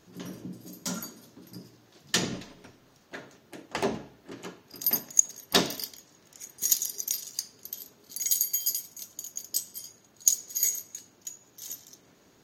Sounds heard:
door open close, keychain